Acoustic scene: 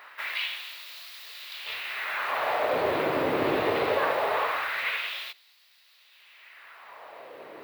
residential area